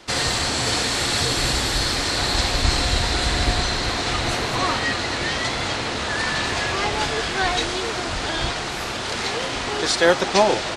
On the ferris wheel at Wonderland Pier in Ocean City recorded with DS-40 and edited and Wavoaur.